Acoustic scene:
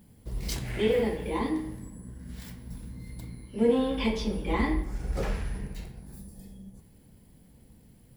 elevator